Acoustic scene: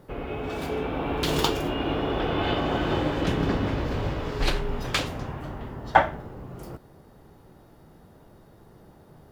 kitchen